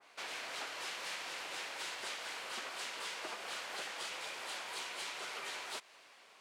Slow Moving Steam Train
Recorded onboard a steam train using a Zoom H4.
train, locomotive, passenger-train, rail, steam-train, railroad, railway